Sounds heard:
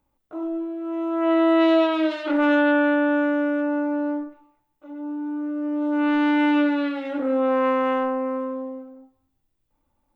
brass instrument, musical instrument, music